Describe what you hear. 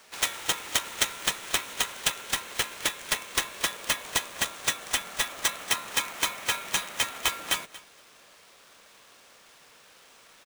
sprinkler agricultural water spray1
agricultural, spray, sprinkler, water